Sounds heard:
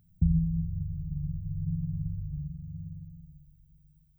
organ, keyboard (musical), musical instrument, music